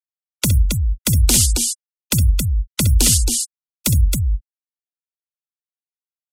Stereo DUB
Made with user deerob mixed with Waves Platinum in ACID Pro7.0.
140BPM msec conversion = 107.14,214.29,321.43,428.57,857.14,9.333,2.333,0.583
140, ambient, beat, bpm, brostep, DnB, Drum-and-Bass, Dub, DUBSTEP, edm, glitch, house, loop, minimal, sequenced, tech, trance, trap